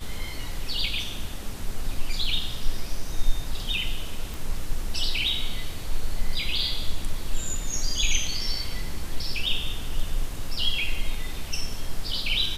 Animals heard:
Black-capped Chickadee, Black-throated Blue Warbler, Blue Jay, Brown Creeper, Red-eyed Vireo, Rose-breasted Grosbeak